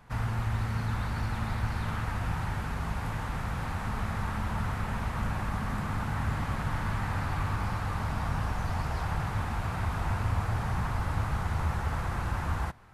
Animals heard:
Chestnut-sided Warbler, Common Yellowthroat